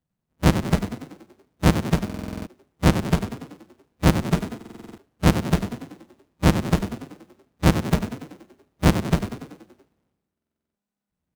Dramatic hearbeat sample
dramatic, heartbeat